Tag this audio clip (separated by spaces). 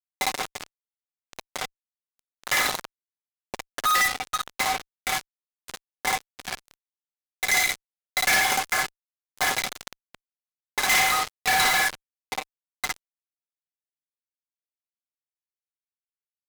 block blocks clink clonk wooden